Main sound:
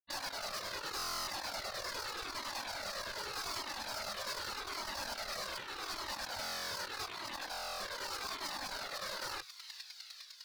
fan